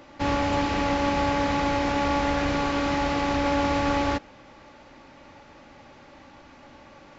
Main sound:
fan